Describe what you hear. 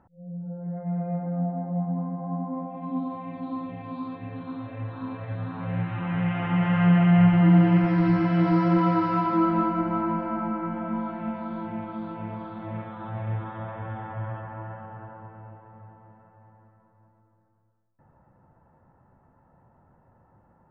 Ambient soundscape created with MetaSynth.
space, evolving, artificial, pad, dreamy, soundscape, ambient